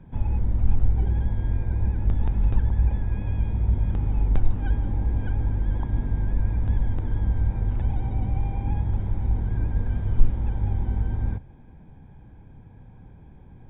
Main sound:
mosquito